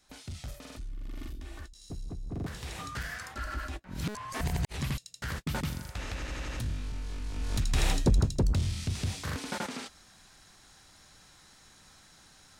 BR Sequenced [converge] (2)
One of the sequenced sections of percussion, unaccompanied.
breakcore, beats, fast